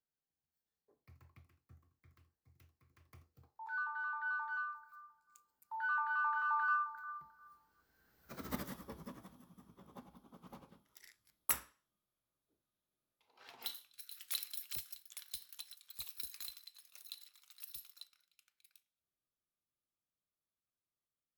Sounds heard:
keyboard typing, keychain, phone ringing